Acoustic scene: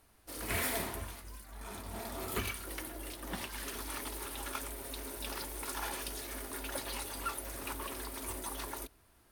kitchen